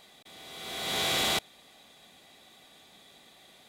Reverse Cymbal
Arutria Drumbrute Analogue Drum Machine samples and compressed with Joe Meek C2 Optical compressor